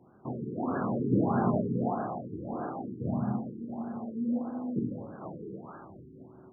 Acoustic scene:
elevator